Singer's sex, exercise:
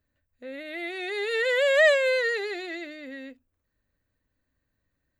female, scales